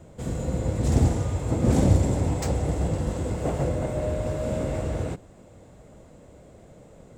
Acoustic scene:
subway